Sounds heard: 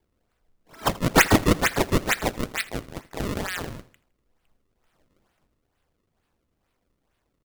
laughter, human voice